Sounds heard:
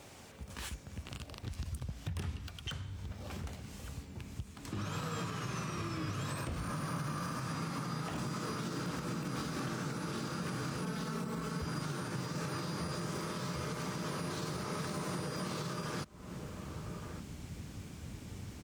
door open close, vacuum cleaner